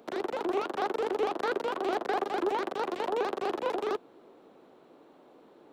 Blabber Glitch
Strange changing voice-like glitchy sounds devolving and becoming a quirky beat, made on the VCV Rack modular synth by modulating the volume and delay of an oscillator with another oscillator, and vice-versa.
beat, digital, electronic, glitch, harsh, modular, noise, synth, voice